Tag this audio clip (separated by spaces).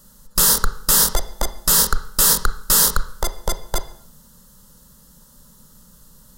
80s casio drumloop loop pt1 retro samba